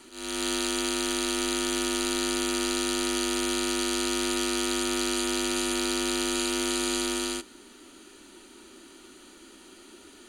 Static, Stylophone, A
Raw audio of amplified static produced from an electronic stylophone synthesizer. The recorder was approximately 5cm away from the stylophone's speaker.
An example of how you might credit is by putting this in the description/credits:
The sound was recorded using a "H4n Pro Zoom recorder" on 2nd November 2017.
static, buzz, electric, buzzing, hum, stylophone